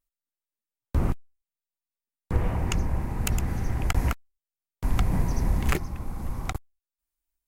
The sound of a birds singing. Recorded with a Zoom H1 recorder.
bird, birds, birdsong, Deltasona, field-recording, forest, nature